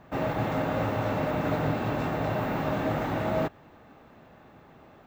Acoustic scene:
elevator